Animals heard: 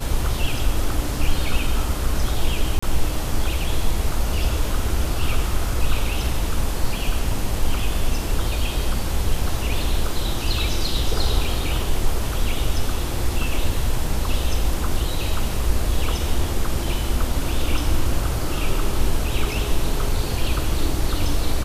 Ovenbird, Red-eyed Vireo, Unknown Mammal